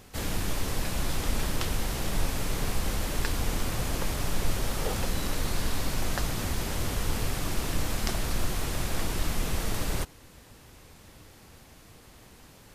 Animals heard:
Black-throated Blue Warbler